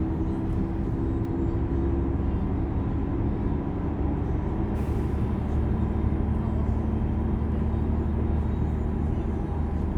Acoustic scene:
bus